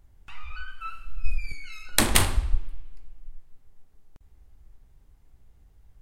PUERTA BLINDADA CIERRA
reinforced door closing
Una puerta blindada se cierra con un breve chirrido al principio